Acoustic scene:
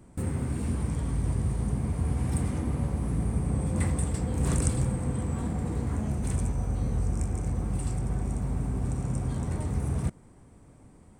bus